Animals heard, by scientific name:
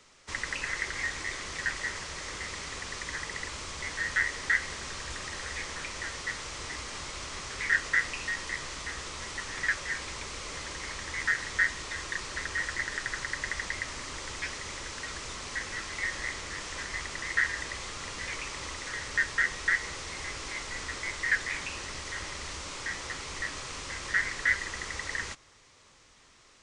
Boana bischoffi, Sphaenorhynchus surdus